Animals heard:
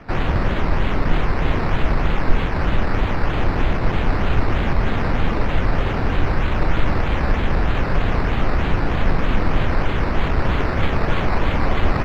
Blackburnian Warbler, Golden-crowned Kinglet, Ovenbird